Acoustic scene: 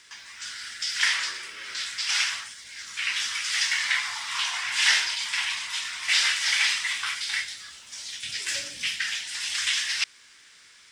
restroom